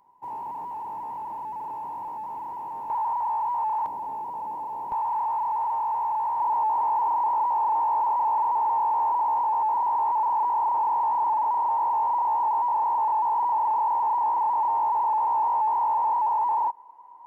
Various recordings of different data transmissions over shortwave or HF radio frequencies.
radio, shortwave